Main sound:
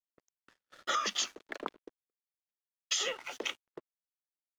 sneeze